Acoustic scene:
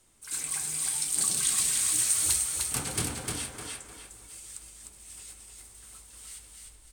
kitchen